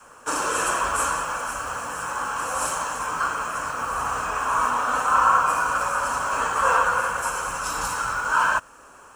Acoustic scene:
subway station